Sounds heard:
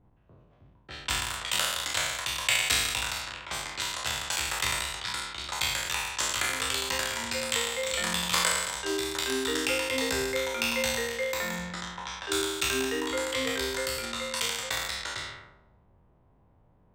keyboard typing, phone ringing